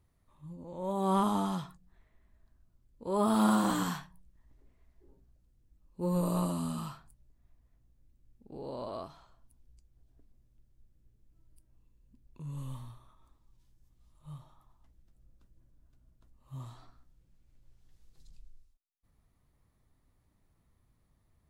Murmurs Of Astonishment Crowd